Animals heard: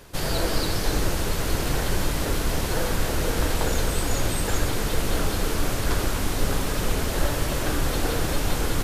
Black-throated Blue Warbler, Blackburnian Warbler, Red-breasted Nuthatch